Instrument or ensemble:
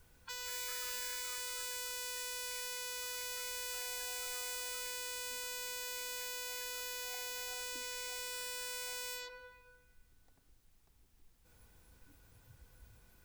accordion